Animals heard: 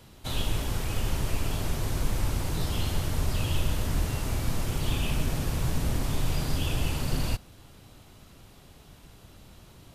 Pine Warbler, Red-eyed Vireo